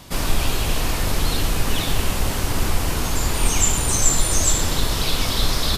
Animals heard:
Blackburnian Warbler, Ovenbird, Red-eyed Vireo